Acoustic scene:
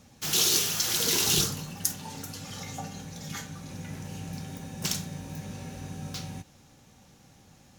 restroom